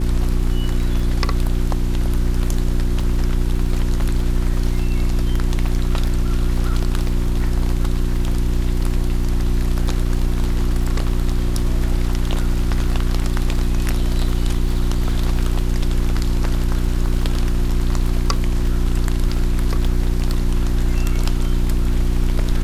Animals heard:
American Crow, Hermit Thrush, Ovenbird